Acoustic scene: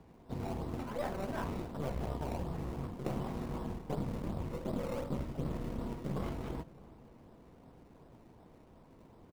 cafe